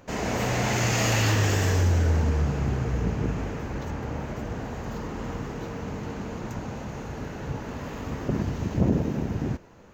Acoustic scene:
street